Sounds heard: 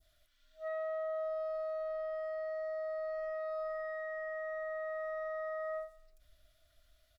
wind instrument and woodwind instrument, musical instrument, music